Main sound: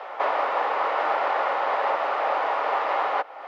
fan